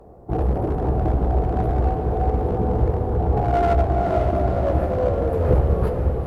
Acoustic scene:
bus